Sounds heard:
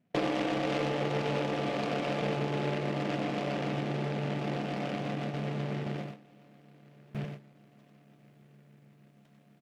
gong, percussion, musical instrument, music